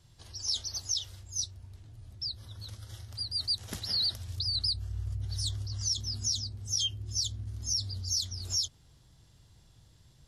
Chicks Chirp3
Bantam chicks chirping and scratching, recorded using an Olympus VN-6200PC digital voice recorder. This is an unedited file.
chick, chicken, chirp, peep, peeping